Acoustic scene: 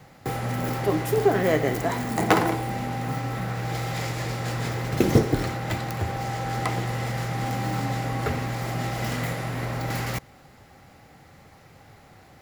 cafe